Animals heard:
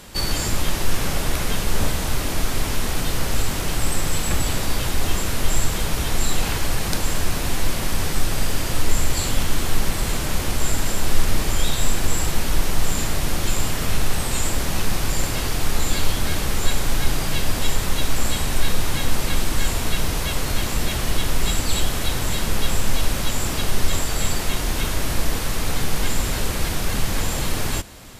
Black-throated Green Warbler, Golden-crowned Kinglet, Red-breasted Nuthatch